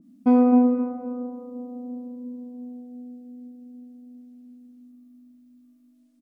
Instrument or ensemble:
dan tranh